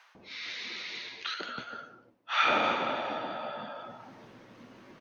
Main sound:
sigh